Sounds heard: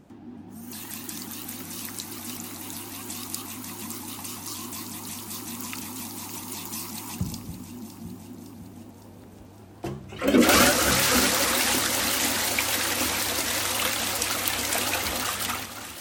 running water, toilet flushing